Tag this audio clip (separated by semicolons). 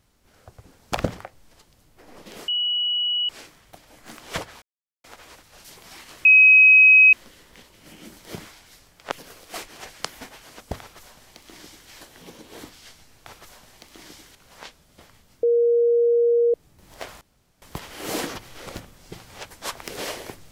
footsteps; footstep; steps